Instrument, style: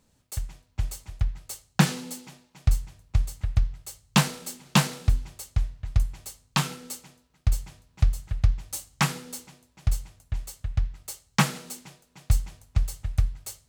drum kit, hiphop